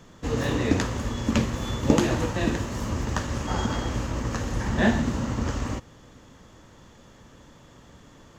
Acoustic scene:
subway station